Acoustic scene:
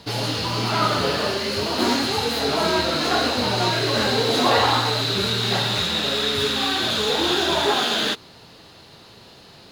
cafe